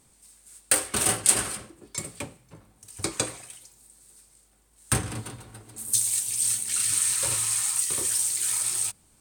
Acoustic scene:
kitchen